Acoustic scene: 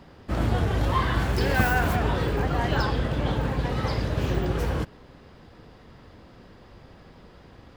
residential area